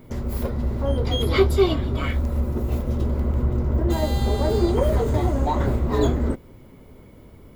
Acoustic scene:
bus